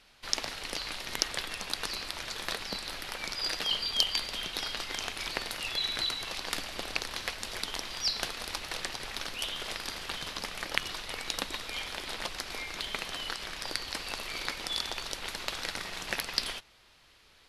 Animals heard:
Apapane, Iiwi, Warbling White-eye